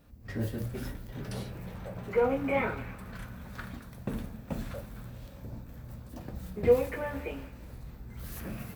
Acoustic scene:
elevator